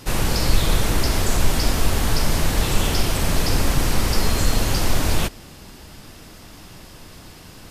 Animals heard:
Black-throated Green Warbler